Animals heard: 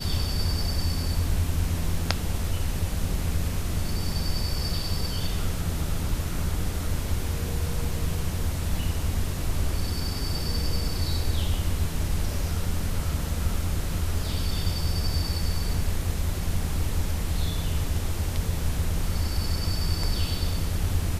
American Crow, Blue-headed Vireo, Dark-eyed Junco